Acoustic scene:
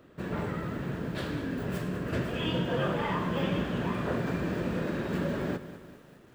subway station